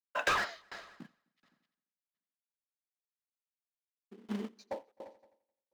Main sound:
cough